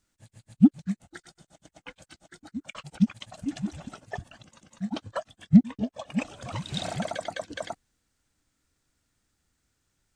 This is a processed waveform of water. I made it with fruity loops granulizer. Enjoy :)